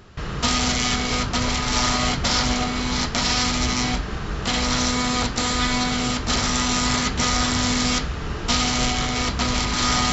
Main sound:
slide rail